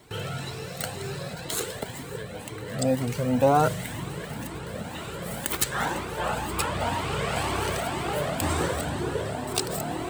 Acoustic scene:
restaurant